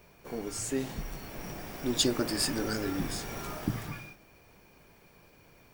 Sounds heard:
male speech and man speaking, speech, human voice